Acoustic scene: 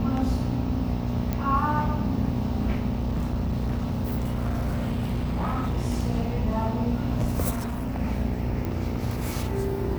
cafe